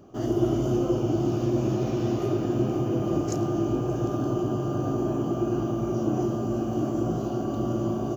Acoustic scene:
bus